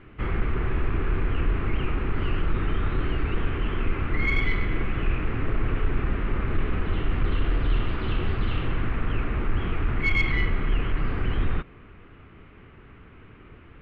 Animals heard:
Blue Jay, Eastern Wood pewee, Ovenbird, Scarlet Tanager